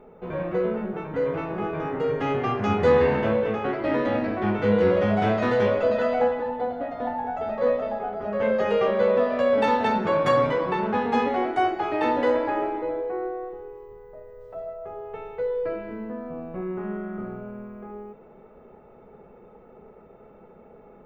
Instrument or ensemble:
solo piano